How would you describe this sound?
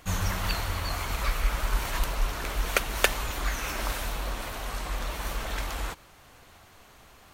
A murder of crows chatting in the trees - winter day